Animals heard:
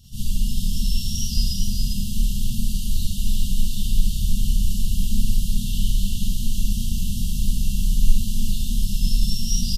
Black-throated Green Warbler, Red-eyed Vireo